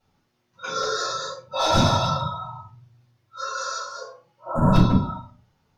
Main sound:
sigh